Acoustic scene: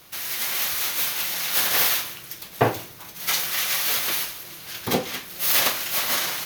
kitchen